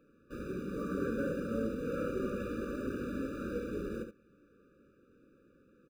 crowd int small echo hallway like school echo1
crowd, echo, hallway, int, like, school, small